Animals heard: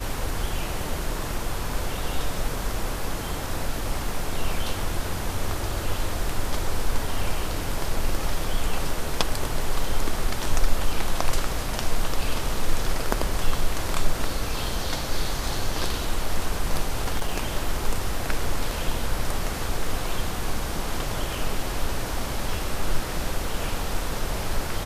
Ovenbird, Red-eyed Vireo